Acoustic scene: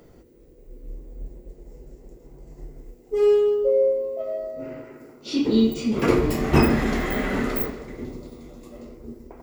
elevator